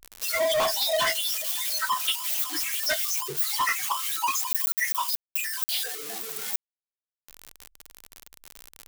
Vocaroo 21 Dec 2022 19 46 31 CST 1iohMmVrw0mW
Just me peeing.